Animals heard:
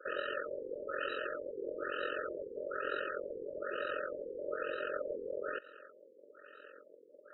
Scarlet Tanager